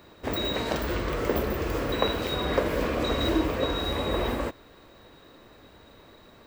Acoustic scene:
subway station